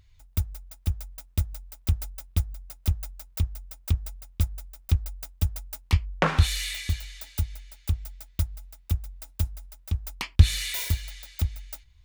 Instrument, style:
drum kit, rock